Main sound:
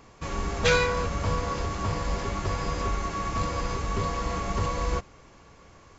slide rail